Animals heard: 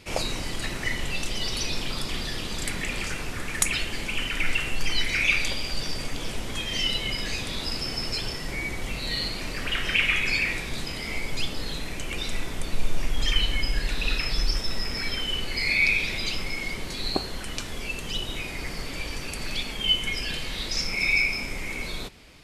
Apapane, Hawaii Creeper, Omao